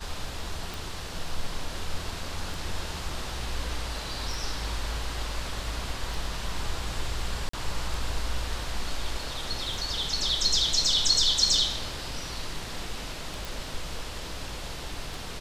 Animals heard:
Magnolia Warbler, Ovenbird